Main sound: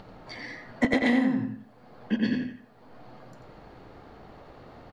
throat clearing